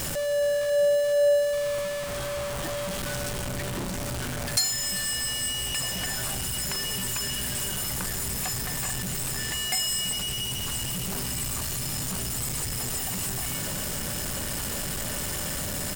Striking a silver goblet then making it sing by rolling a wooden dowel around its edge. The first part is the top of the goblet (lower pitch) and the 2nd part is the bottom base (higher pitch). Followed by various strikes and rolls. Microphone: iPhone 3G
bell, chime, circular, glass, goblet, metal, ring, singing-bowl, strike